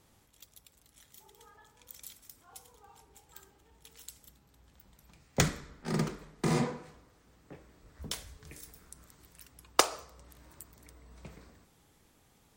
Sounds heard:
footsteps, keychain, light switch